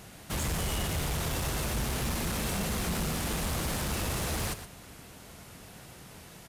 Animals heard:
Hermit Warbler, Red-breasted Nuthatch